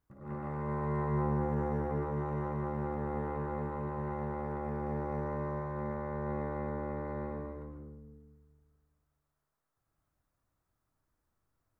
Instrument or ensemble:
cello